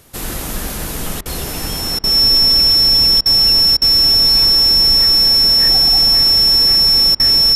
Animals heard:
Erckel's Francolin, Hawaii Amakihi, House Finch